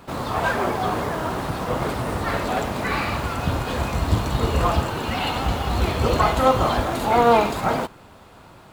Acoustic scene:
residential area